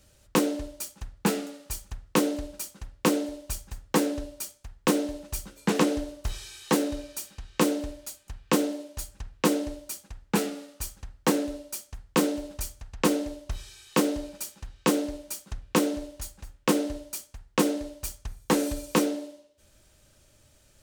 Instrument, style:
drum kit, pop